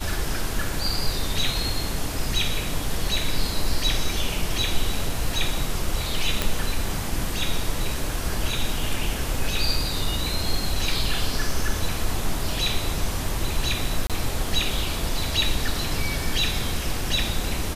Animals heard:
American Crow, American Robin, Black-throated Blue Warbler, Eastern Wood pewee, Hermit Thrush